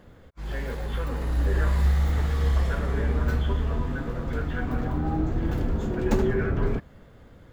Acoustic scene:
bus